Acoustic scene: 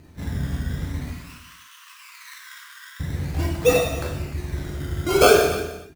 residential area